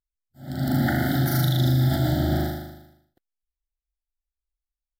Weird metallic sound from a haunted room.
haunted, scary, ghost, spooky, eerie, horror, creepy